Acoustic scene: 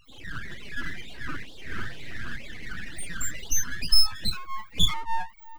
kitchen